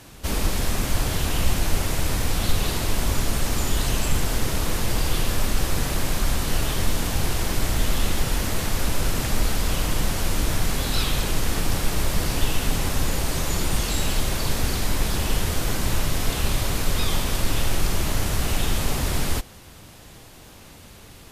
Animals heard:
Blackburnian Warbler, Ovenbird, Red-eyed Vireo, Yellow-bellied Sapsucker